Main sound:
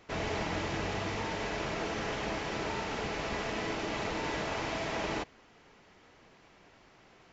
fan